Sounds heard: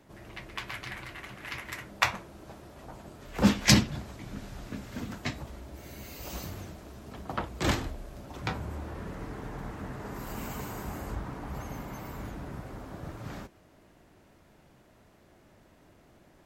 keyboard typing, window open close